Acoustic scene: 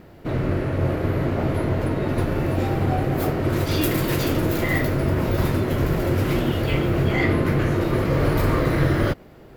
elevator